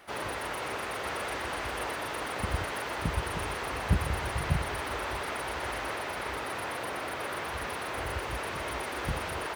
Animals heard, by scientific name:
Tettigonia viridissima